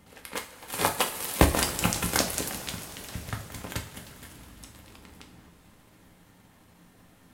Pushing some gravel off a small hill
Pushing some gravel from the top of a small dirtpile.
Nice particles and distinctive stones rolling.
avalanche, dirt, dust, falling, gravel, hill, particles, stones